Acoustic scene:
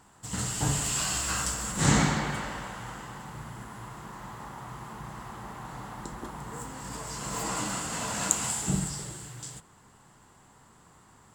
elevator